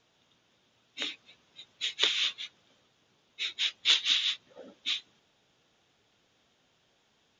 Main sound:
sniff